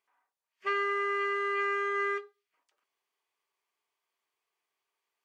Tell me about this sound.
Part of the Good-sounds dataset of monophonic instrumental sounds.
instrument::sax_baritone
note::A
octave::2
midi note::33
good-sounds-id::5524
Intentionally played as an example of bad-richness